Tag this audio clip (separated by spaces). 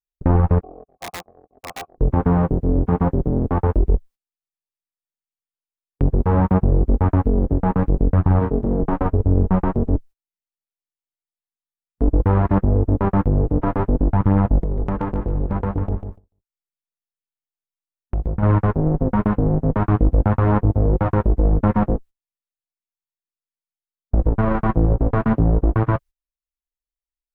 synth synthesis house dance electro bounce dub-step effect acid bassline analog loop ambient retro sound techno bass club trance electronic